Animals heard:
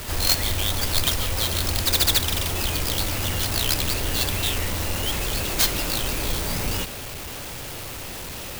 Eurasian Skylark, Hawaii Amakihi